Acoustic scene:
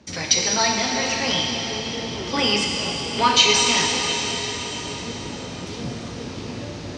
subway